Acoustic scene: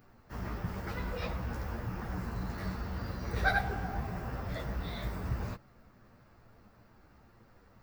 residential area